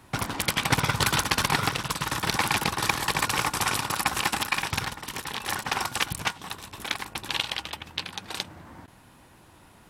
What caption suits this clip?
A kid's scooter being dragged along a cobbled pedesteianized street.
brick, bumpy, scooter, field-recording, wheel, cobbled